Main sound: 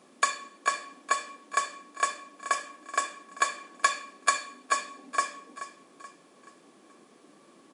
drip